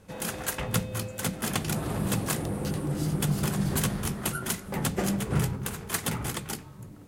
IDES-FRANCE-postcard-aleena et hayet
France, IDES, Paris